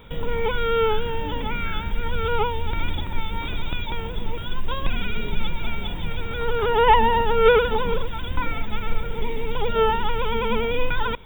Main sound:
mosquito